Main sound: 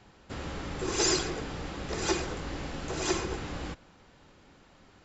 slide rail